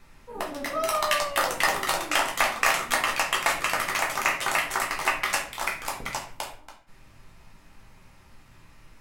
recording of a small group at a bithday party.